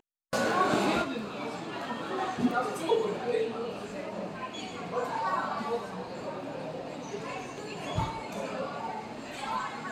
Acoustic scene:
cafe